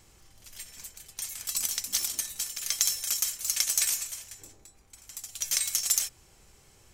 Shaking Metal Cutlery Holder
A metal thing with cutlery hanging from it. I shake it. Huzzah!
Recorded with Zoom H2. Edited with Audacity.